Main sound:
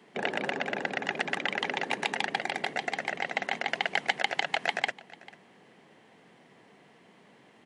clapping